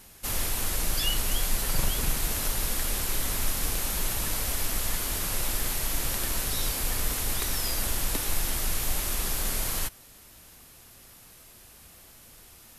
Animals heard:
Hawaii Amakihi